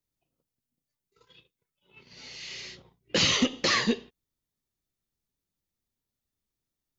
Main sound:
cough